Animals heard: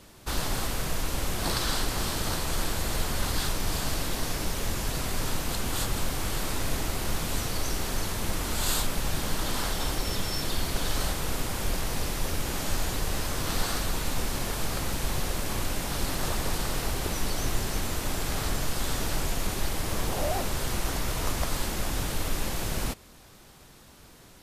Black-throated Green Warbler, Canada Warbler